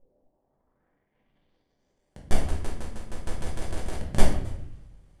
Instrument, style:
drum kit, funk